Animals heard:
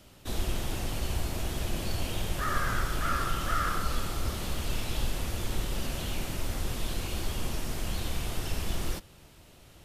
American Crow, Red-eyed Vireo